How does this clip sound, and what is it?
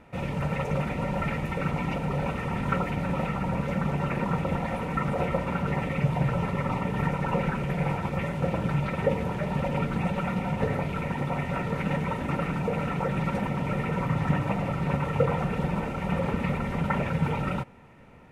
water pump sewer water stream
Water pump goes to a sewage system that is audible moving a lot of water.
sewer, stream, water, waterpump